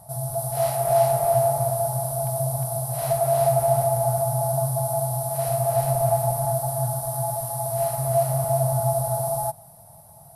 4X low brushby
Cross fading highs over rumbling lows. It loops okay.
Just scraping a guitar string and adjusting it in Audacity.
brush, effect, pan, sfx, sound, sweep, swish, swoosh, whoosh